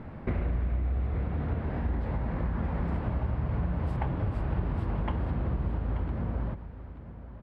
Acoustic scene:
residential area